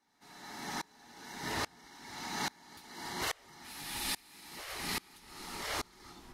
Steam Train 3205 1
Steam engine number 3205 at South Devon Railway (UK) starting out from Buckfastleigh station en route to Totnes, hauling passenger coaches.
The whistle blows, steam hisses, then the engine starts, and the coaches pass.
As the engine picks up speed you get the "I-think-I-can" sound together with the clackety clack of wheels on old style tracks.
Recorded with Zoom H1.